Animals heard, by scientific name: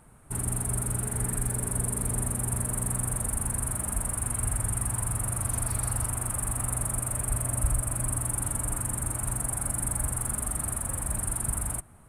Okanagana canadensis